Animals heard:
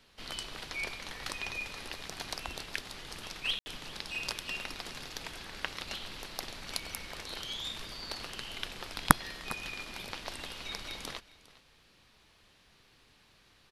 Iiwi